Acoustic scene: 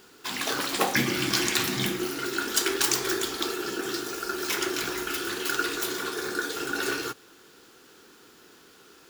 restroom